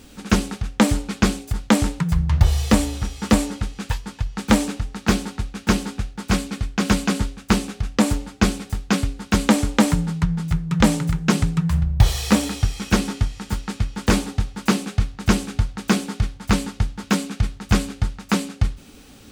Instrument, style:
drum kit, rock